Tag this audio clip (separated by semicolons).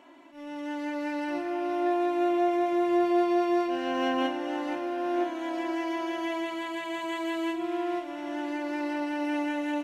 meditation; Cello; Heaven; spirit